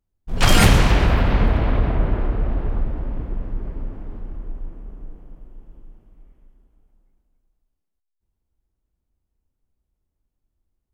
Slow motion gun shot with audible sound of metal mechanism.
Better suits for an old gun with matchlock.